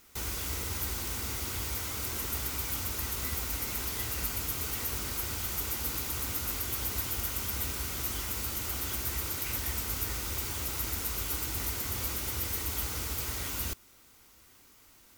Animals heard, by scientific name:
Tettigettalna argentata